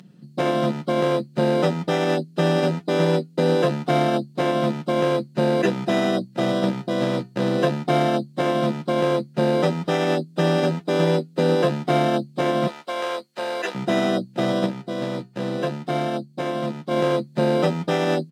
8 bit game loop 003 simple mix 4 long 120 bpm
beat, music, loops, electro, gameloop, gameboy, loop, nintendo, 8bit, drum, 120, electronic, josepres, 8-bits